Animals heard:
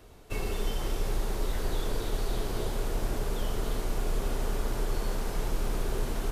Blue-headed Vireo, Hermit Thrush, Ovenbird